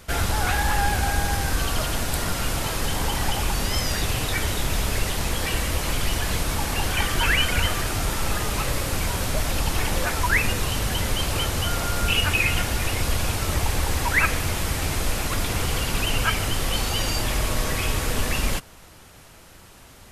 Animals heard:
Slate-colored Boubou, White-bellied Go-away-bird